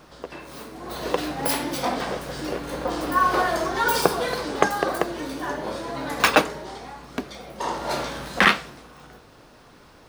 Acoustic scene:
restaurant